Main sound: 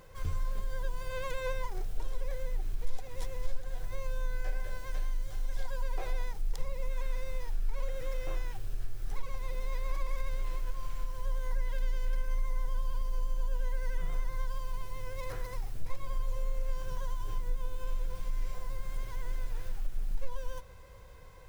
mosquito